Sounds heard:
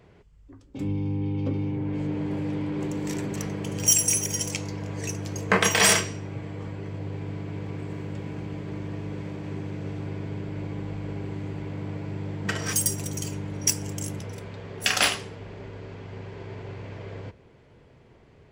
keychain, microwave